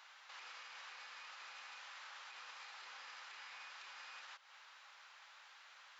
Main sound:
slide rail